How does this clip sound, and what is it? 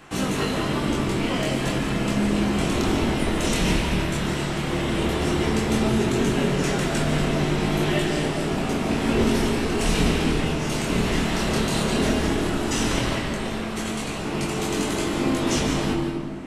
jeleniagora bus020710
02.07.2010: about 9.30. Sobieszow (Jelenia Gora district in the Low Silesia region in south-west Poland). in the bus between two bus-stops (Muflon and Urzad Celny) on the Cieplicka street.
jelenia-gora, punch-ones-ticket, steps, mzk, engine, voices, poland, noise, field-recording, bus-service, sobieszow, people, bus